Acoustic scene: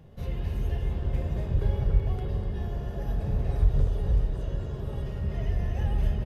car